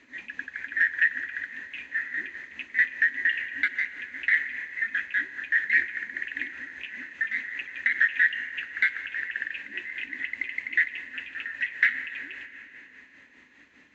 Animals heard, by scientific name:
Boana bischoffi, Leptodactylus latrans, Sphaenorhynchus surdus